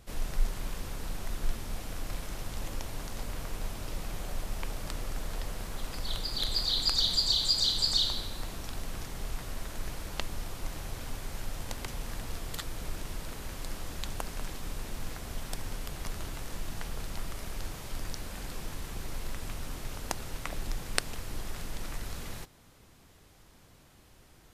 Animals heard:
Ovenbird